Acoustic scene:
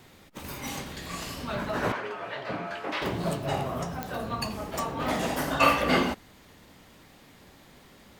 crowded indoor